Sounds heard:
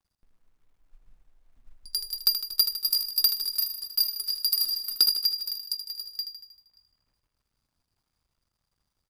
bell